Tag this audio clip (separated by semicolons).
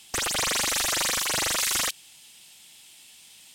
abstract; digital; effect; electric; fx; glitch; lo-fi; loop; noise; sound; sound-design; sounddesign; soundeffect; strange